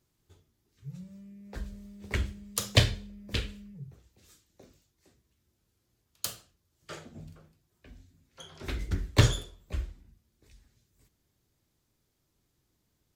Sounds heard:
door open close, footsteps, light switch, phone ringing